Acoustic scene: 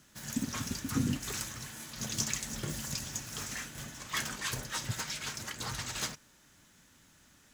kitchen